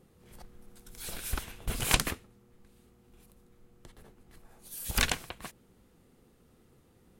nothingo more than... turning pages of a book with thick pages.
book, pages, paper, turn